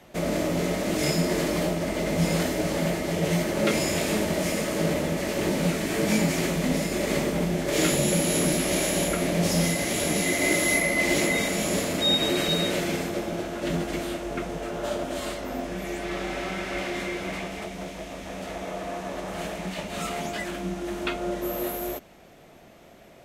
Train Trip Loud 2
Recording of a long train trip in an electric tilt train, captured between the carriages.
Recorded using the Zoom H6 XY module.
announcement, close, electric, emu, fast, loud, motor, rail, railway, station, track, train, travel, trip, whine